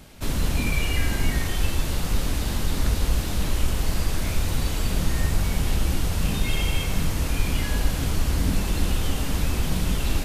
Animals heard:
Ovenbird, Scarlet Tanager, Wood Thrush